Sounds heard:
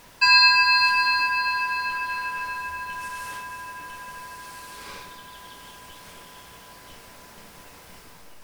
telephone, alarm